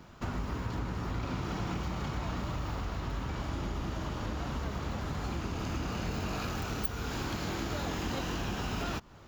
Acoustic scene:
street